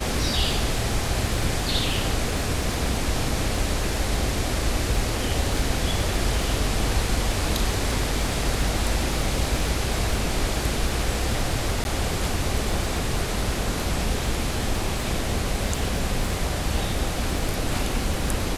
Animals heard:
Red-eyed Vireo